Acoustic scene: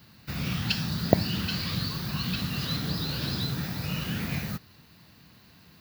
park